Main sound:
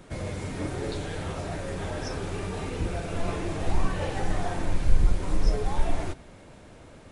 speech